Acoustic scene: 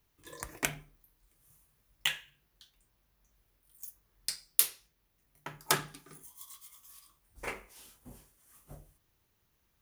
restroom